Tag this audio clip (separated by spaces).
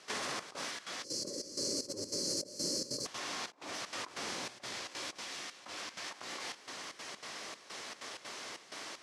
berlin car cars conveyor device escalator metro moving s-bahn staircase subway transport transportation urban